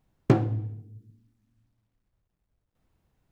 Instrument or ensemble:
tom